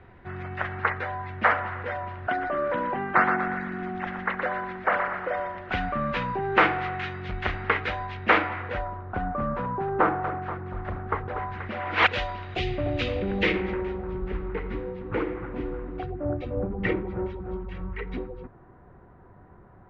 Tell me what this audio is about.
HIPHOP - DUB LOOP
LoFI Beat with different effects + piano Made on the MPC4000 & SP202
hiphop, lofi, triphop